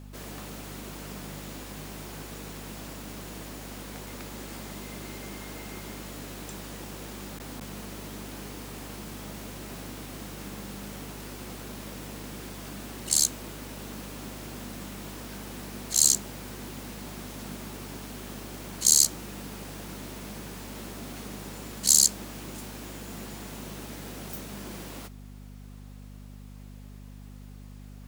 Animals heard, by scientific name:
Chorthippus brunneus